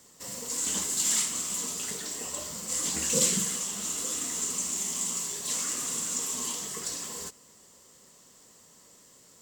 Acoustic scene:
restroom